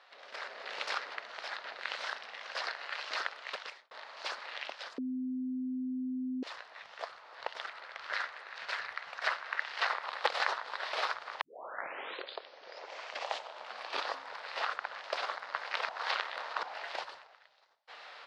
Walking, gravel
A recording of me walking on gravel towards Klosterängshöjden in Northern Lund, Sweden.
field-recording, ambience, gravel, nature, foley, hill, ambient, Walking